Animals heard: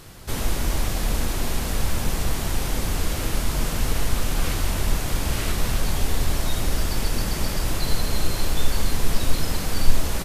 Winter Wren